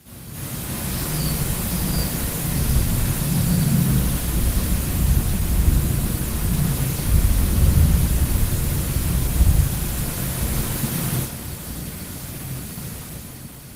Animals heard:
Rock Wren